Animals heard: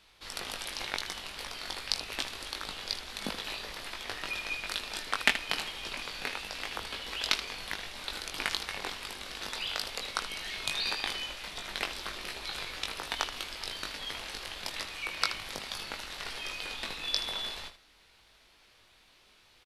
Iiwi